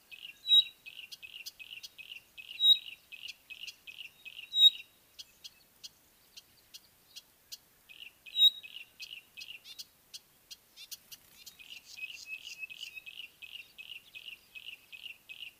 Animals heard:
Pygmy Batis, Yellow-breasted Apalis